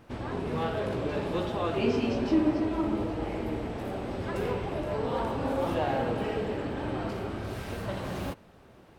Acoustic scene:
crowded indoor